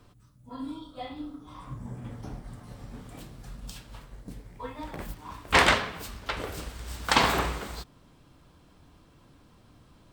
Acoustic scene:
elevator